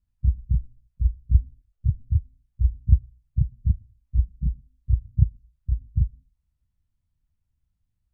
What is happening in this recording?
heart beat
This was produced by tapping on a stethoscope which had an earbud pressed against a Shure SM57 mic. Low pass filter applied, as well as compression and a gate. Chorus added. Used a recording cassette deck as a preamp going into an M-Audio Audiophile USB soundcard.
Note: If you're having problems listening to this clip, the cutoff frequency of your speaker set may be too high(solution: new speakers). The signal strength exists almost entirely in the very low frequencies, so you may need a sub-woofer to hear it. Otherwise, try turning your speaker volume all the way up. Doing so may saturate the signal and at least allow you to hear the harmonics of the signal caused by the distortion. I don't recommend it, but you'll at least maybe be able to hear something.
heartbeat, heart, beat, low-frequency